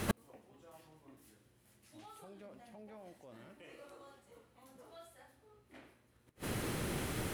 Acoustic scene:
crowded indoor